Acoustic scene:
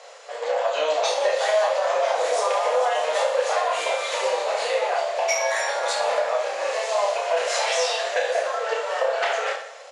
crowded indoor